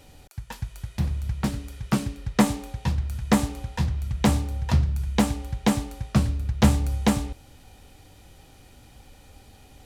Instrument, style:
drum kit, punk